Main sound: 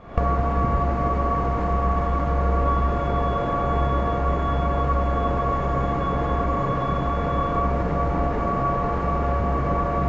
fan